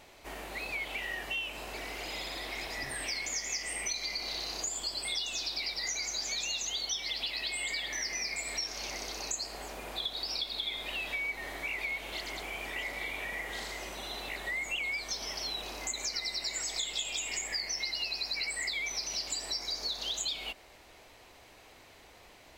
scottish morning 02
This recording was done on the 31st of May 1999 on Drummond Hill, Perthshire, Scotland, starting at 4 am, using the Sennheiser MKE 66 plus a Sony TCD-D7 DAT recorder with the SBM-1 device.
It was a sunny morning.
This is track 2.
If you download all of these tracks in the right order, you are able to burn a very relaxing CD.
field-recording, nature, birds, scotland, morning, dawnchorus, birdsong, countryside